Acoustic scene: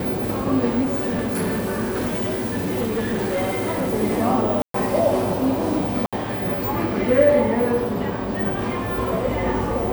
cafe